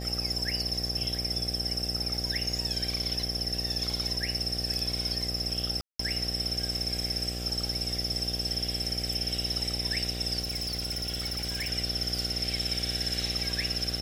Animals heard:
Slate-colored Boubou